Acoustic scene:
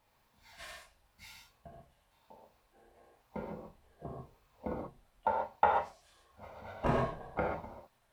kitchen